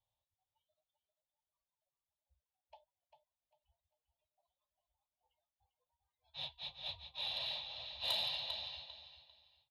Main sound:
sniff